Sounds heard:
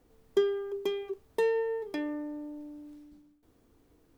plucked string instrument, musical instrument, music